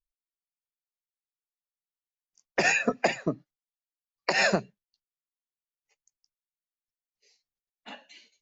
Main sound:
cough